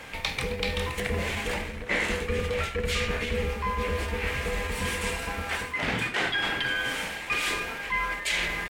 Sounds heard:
keyboard typing, phone ringing, window open close